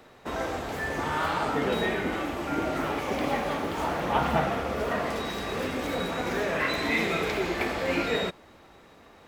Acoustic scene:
subway station